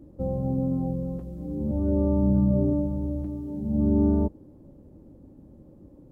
volca fm on ambient loop